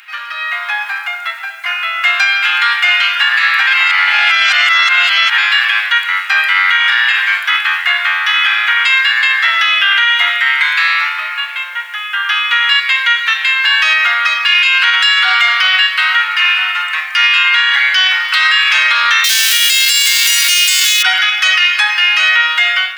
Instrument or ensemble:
solo piano